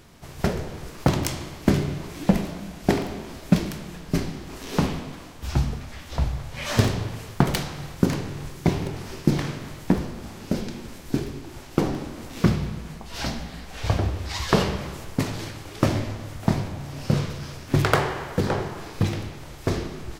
Climbing Stairs in Boots
Walking up stairs in boots, with a recorder in the hands. Movement of clothing can be heard too well.
walk, clothing, seamless, hollow, echoing, rubber, footstep, footsteps, boots, boot, wooden, floor, gapless, loop, walking, movement, medium-speed, wood, squeaking, game-design, squeak, echo